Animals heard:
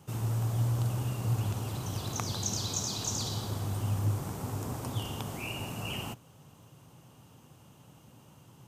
Ovenbird, Scarlet Tanager